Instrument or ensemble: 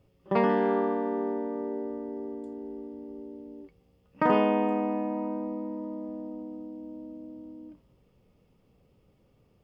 electric guitar